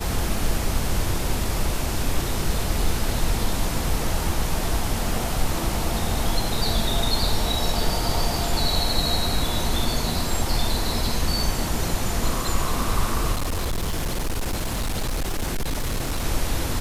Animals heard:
Hairy Woodpecker, Ovenbird, Red Crossbill, Winter Wren